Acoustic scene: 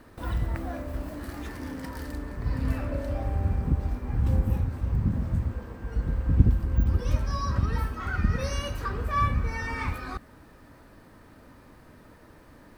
park